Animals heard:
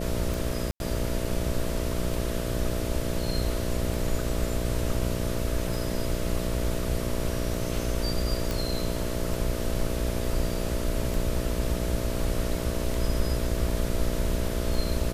Black-throated Green Warbler, Blackburnian Warbler, Hermit Thrush